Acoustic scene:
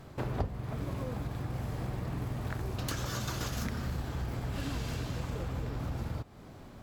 street